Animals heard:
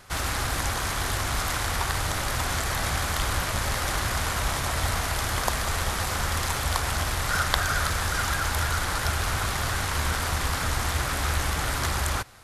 American Crow